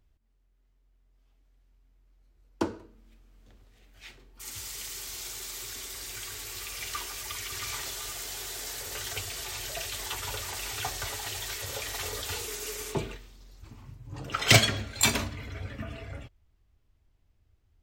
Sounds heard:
cutlery dishes, light switch, running water